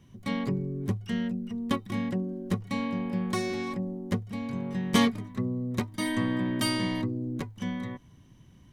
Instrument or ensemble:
acoustic guitar